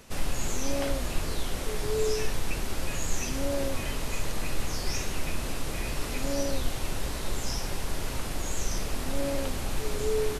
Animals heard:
White-tipped Dove, unidentified bird